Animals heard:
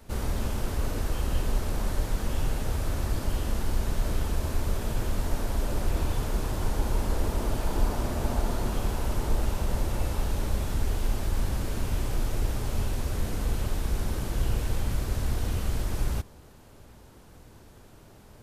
Red-eyed Vireo